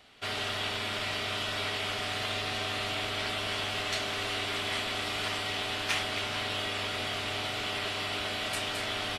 lift uam 100311
10.03.2011: about 17.40. lift ride up-down. Sw. Marcin street, building of Historical Department where I work.
ventiletion, air-conditioning, lift, machine, field-recording, fan